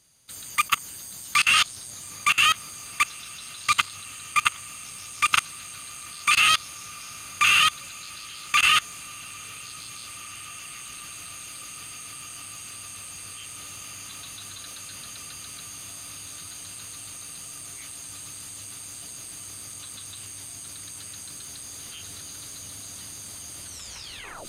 Frogs and Crickets Wapa di Ume
Frogs and crickets recorded at the Wapa di Ume resort in Bali, Indonesia. Internal microphones of the Zoom H4n
bali, ricefields, crickets, frogs, H4n, indonesia, field-recording